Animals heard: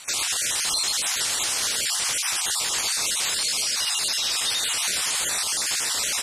Hermit Thrush, Orange-crowned Warbler